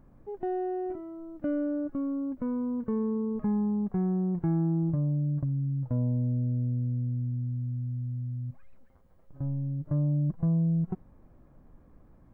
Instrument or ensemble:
electric guitar